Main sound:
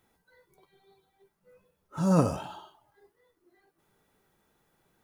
sigh